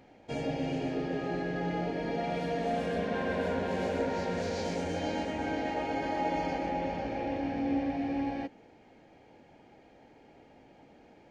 A mixture of choirs and synthesised sounds - one of many I have made for use as intros/backgrounds to give an unearthly feel. Part of my Atmospheres and Soundscapes pack which consists of sounds designed for use in music projects or as backgrounds intros and soundscapes for film and games.